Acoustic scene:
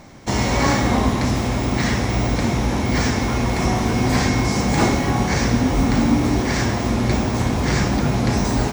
cafe